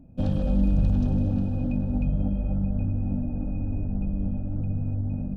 This is a deeply textured and gentle pad sound. It is multisampled so that you can use it in you favorite sample. Created using granular synthesis and other techniques. Each filename includes the root note for the particular sample.